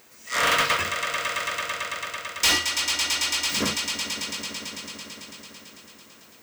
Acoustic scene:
kitchen